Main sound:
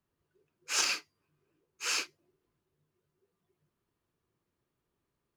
sniff